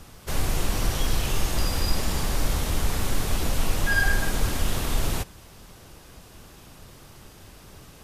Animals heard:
Black-throated Green Warbler, Blue Jay, Red-eyed Vireo